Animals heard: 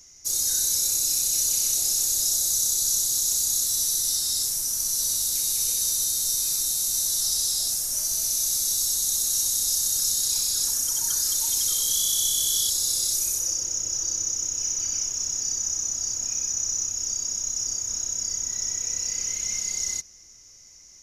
Black-faced Antthrush, Buff-breasted Wren, Buff-throated Woodcreeper, Gray-fronted Dove, Plumbeous Pigeon, Striped Woodcreeper, Thrush-like Wren